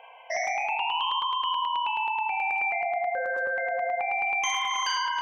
Xylophone only loop